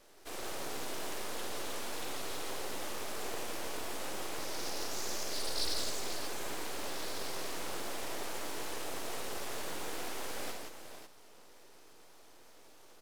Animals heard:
Black-throated Blue Warbler, Black-throated Green Warbler, Ovenbird